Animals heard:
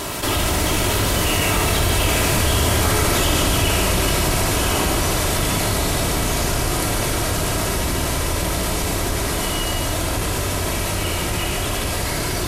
American Robin